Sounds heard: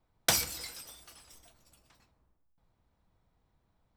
shatter, crushing, glass